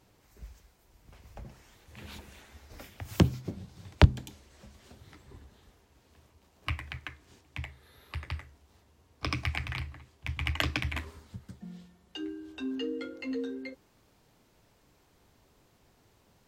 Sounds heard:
footsteps, keyboard typing, phone ringing